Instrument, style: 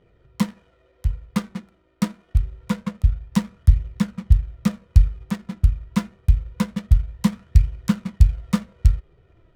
drum kit, rock